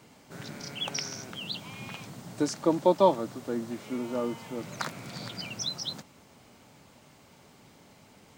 Sheep Norway RF
Field recording of Sheep, unedited, Edirol R09, u can hear as enjoying this funny company of sheep.